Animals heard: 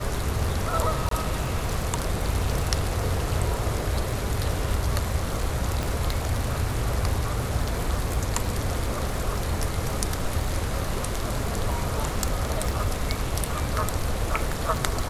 Canada Goose